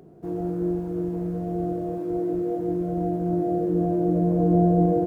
Divine drone
Something I slowed down in a track
space, divine, drone, pad, dreamy, ambient, soundscape, string